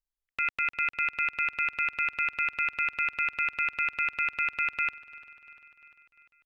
Off-hook tone
The sound the phones made in the USA when you left the phone off the hook for too long.
dial, dtmf, tone